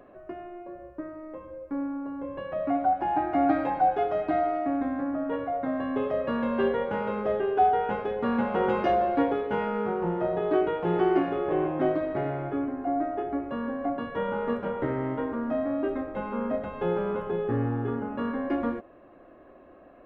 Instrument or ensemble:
solo piano